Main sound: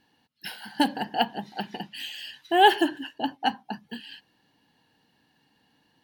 laughter